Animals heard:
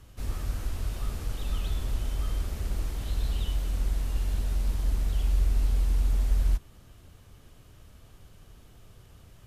American Crow, Black-capped Chickadee, Red-eyed Vireo